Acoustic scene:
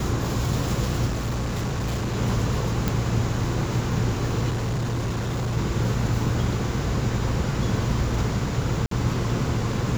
subway